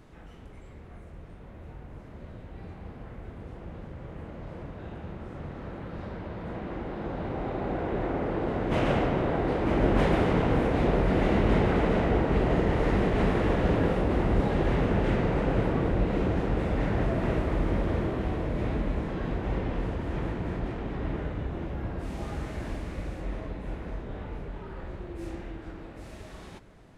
Subway train arrival, doppler, doors opening, underground, ambience, pressure release